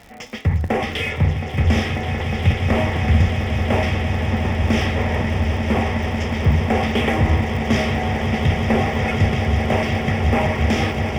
Straight drumbeat at 120 bpm programmed with Addictive drums, trashed with iZotopes Trash, processed with a combdelay in Reaktor 5 and a flanger in Logic 8.
120, bpm, comb, delay, distorted, drumloop, drumloops, fat, flange, flanger, processed, trash